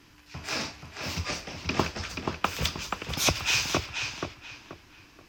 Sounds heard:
footsteps